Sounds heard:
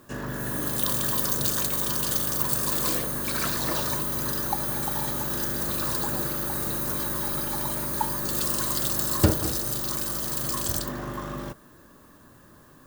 coffee machine, running water